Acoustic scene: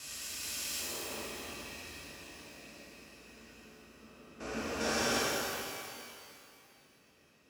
kitchen